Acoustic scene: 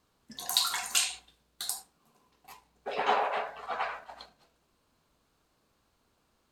restroom